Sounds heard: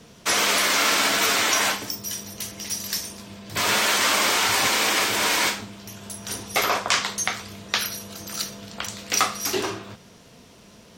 keychain, microwave, running water